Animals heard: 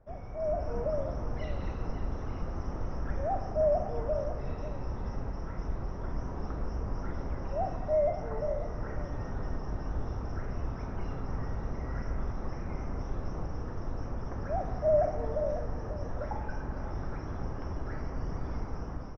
Black-faced Antthrush, Cobalt-winged Parakeet, Hauxwell's Thrush, Russet-backed Oropendola, Yellow-margined Flycatcher, unidentified bird